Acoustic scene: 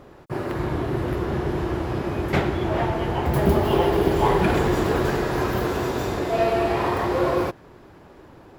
subway station